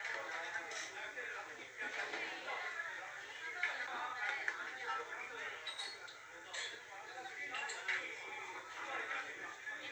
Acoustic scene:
crowded indoor